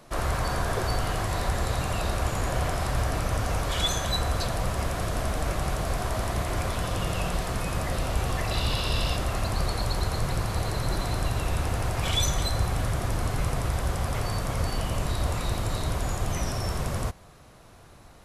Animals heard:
Common Grackle, Red-winged Blackbird, Song Sparrow